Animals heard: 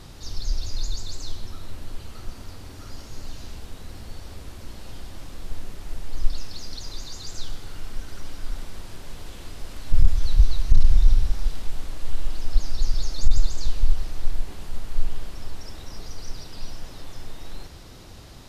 American Crow, Chestnut-sided Warbler, Eastern Wood pewee, Indigo Bunting